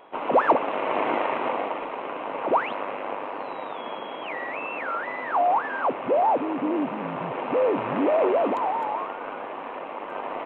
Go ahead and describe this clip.
Old Radio reciever Noise Interference Knobs Pulling out Antenna
Studio. Close mic.
Manipulating with old radio reciever.
Tuning with interferences.
Noise.
Pushing the triggers.
Pulling out and on the antenna.
Old, nose, knobs, radio, reciever, antenna